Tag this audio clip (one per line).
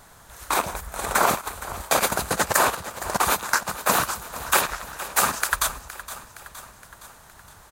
walking
snow